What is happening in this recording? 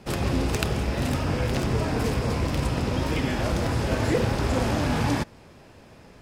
side street light traffic night crickets crowd1 crunchy steps throaty motorcycles and cars Kampala, Uganda, Africa 2016
people, street, crowd, crickets, Uganda, Africa